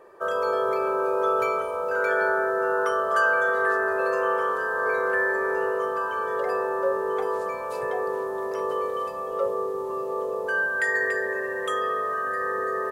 7 sets of wind chimes, one of bamboo & 6 metal of varying tones & sizes from 18” to 72”, played manually in studio, single track, to simulate a brisk summer breeze on the back deck. Recorded on Zoom H4, centered, at 6-feet, in Soundwell Studio, Boise Idaho USA.
atmosphere, ambient, relaxing, soundscape, wind-chimes, ambience, studio-recording, meditative, white-noise